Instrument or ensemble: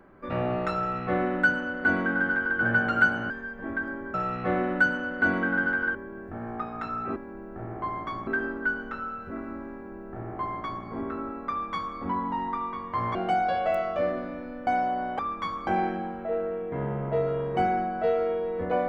solo piano